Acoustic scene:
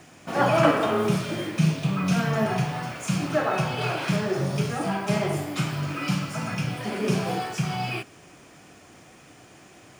crowded indoor